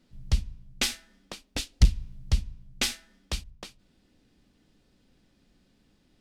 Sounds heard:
drum, drum kit, percussion, musical instrument, music